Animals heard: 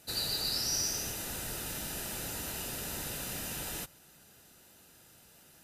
Black-throated Blue Warbler